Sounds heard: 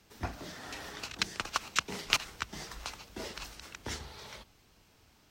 footsteps